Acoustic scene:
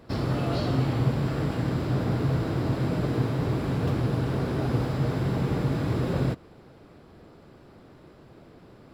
subway station